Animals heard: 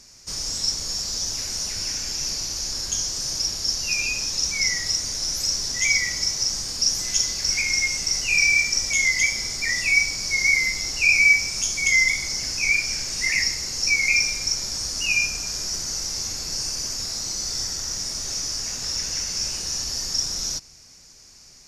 Black-faced Antthrush, Buff-breasted Wren, Hauxwell's Thrush